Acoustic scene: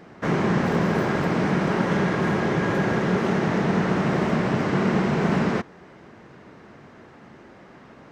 subway station